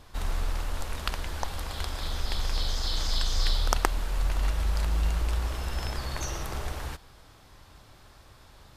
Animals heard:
Black-throated Green Warbler, Ovenbird